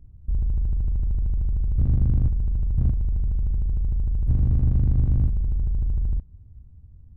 Motor Engine 1
A fake motor engine sound. This one was created by looping a bit of the first 'Base Drum' sample in AudioSauna's "Back to 808s" percussion pack. This was the result.